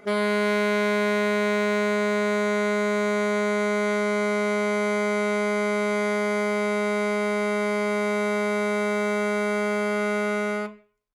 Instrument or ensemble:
tenor saxophone